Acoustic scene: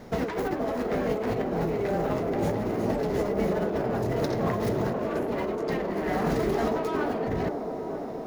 crowded indoor